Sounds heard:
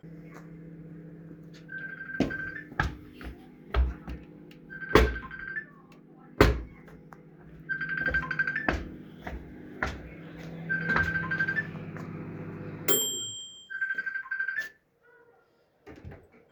footsteps, microwave, phone ringing, wardrobe drawer open close